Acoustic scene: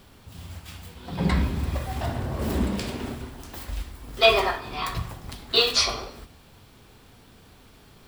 elevator